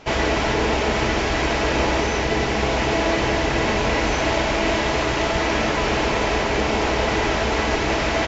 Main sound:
fan